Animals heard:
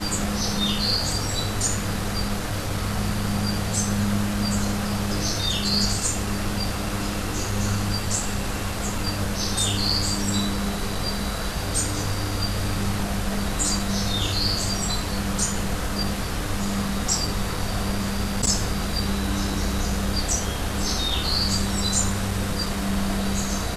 Orange-billed Nightingale-Thrush